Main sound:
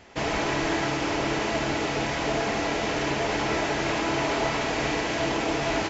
fan